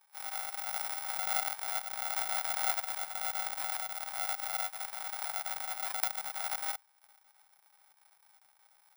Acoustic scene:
car